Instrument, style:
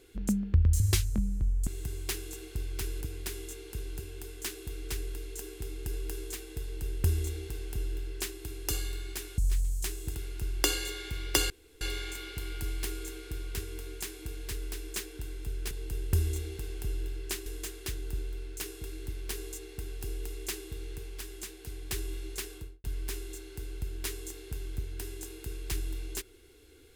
drum kit, latin